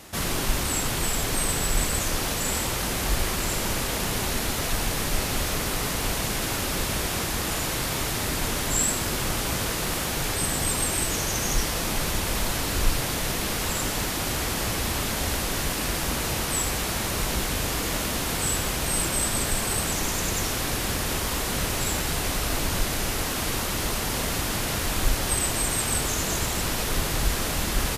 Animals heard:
Golden-crowned Kinglet